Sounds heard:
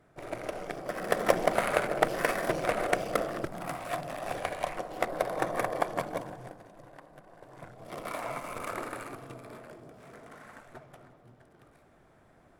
skateboard, vehicle